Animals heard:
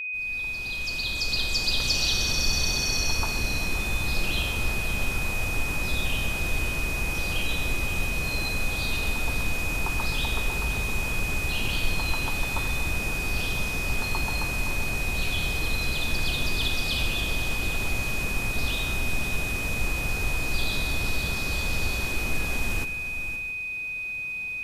Black-capped Chickadee, Black-throated Green Warbler, Dark-eyed Junco, Ovenbird, Red-eyed Vireo, Yellow-bellied Sapsucker